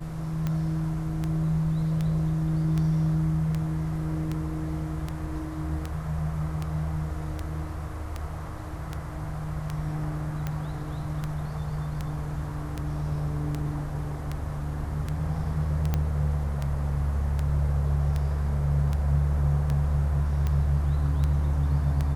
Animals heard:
American Goldfinch